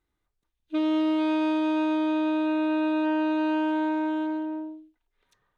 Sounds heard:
wind instrument and woodwind instrument, musical instrument, music